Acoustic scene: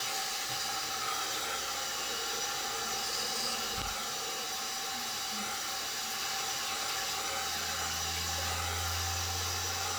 restroom